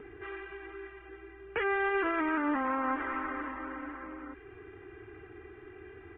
Arab flute
Arab, medium-release, no-vibrato, flute